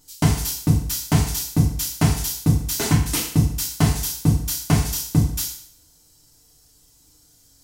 BB-HouseBeat-134BPM
Using "House" samples in Battery 2 I programmed this very basic 4 bar drum loop. (134 BPM if you haven't already seen tags / file name :)
house-beat, drums, bpm